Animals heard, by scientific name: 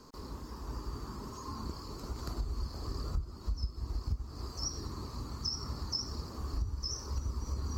Nemobius sylvestris